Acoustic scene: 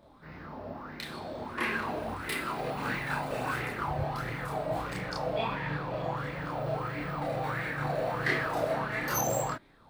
elevator